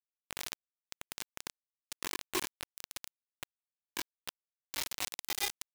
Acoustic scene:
restaurant